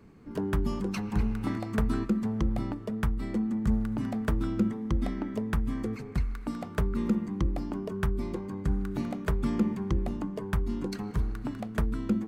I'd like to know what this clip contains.
Warm guitar rhythm Intro
Metal strings guitar and percussion rhythm for intro
cadency, acoustic, rhythm, percussion, cadence, guitar, intro